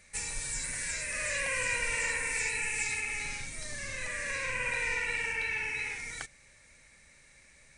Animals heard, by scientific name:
Adenomera diptyx, Physalaemus albonotatus